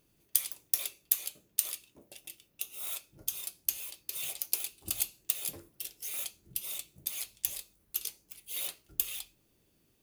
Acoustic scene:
kitchen